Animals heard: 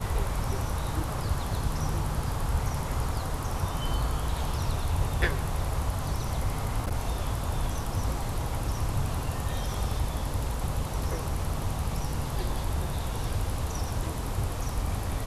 Eastern Kingbird, unidentified bird